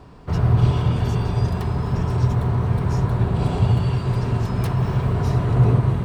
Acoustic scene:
car